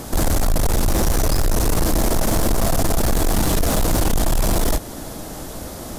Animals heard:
Black-throated Green Warbler, Purple Finch